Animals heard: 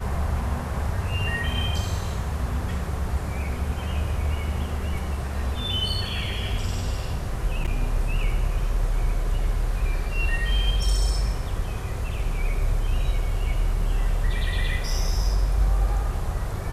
American Robin, Wood Thrush